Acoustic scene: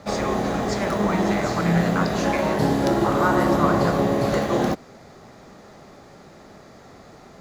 cafe